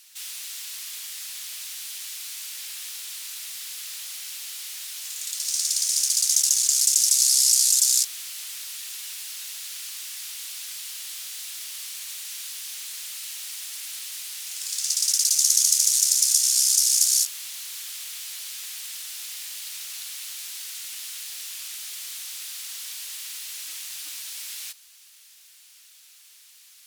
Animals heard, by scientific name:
Chorthippus biguttulus